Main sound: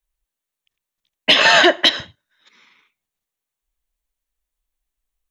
cough